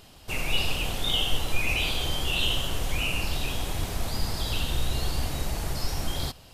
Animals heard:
Eastern Wood pewee, Red-eyed Vireo, Scarlet Tanager